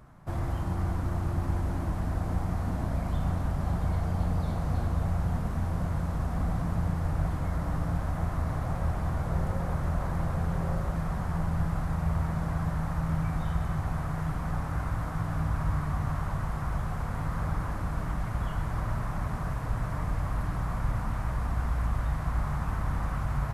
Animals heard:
Gray Catbird